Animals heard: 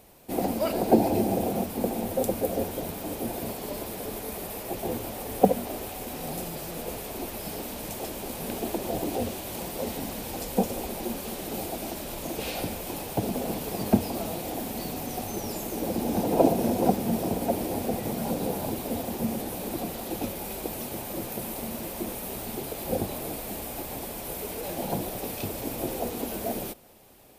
White-eyed Slaty-Flycatcher